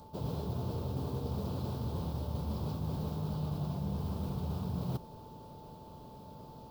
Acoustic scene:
residential area